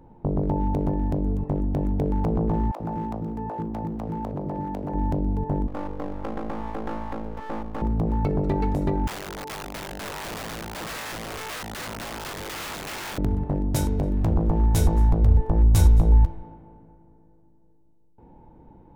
Created in LMMS. Sine loop that is catchy. Use at your disposal.
loop, reverb, sine